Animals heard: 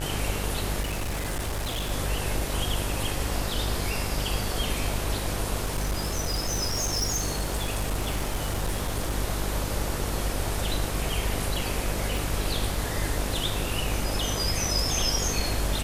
Black-headed Grosbeak, Hermit Warbler, Orange-crowned Warbler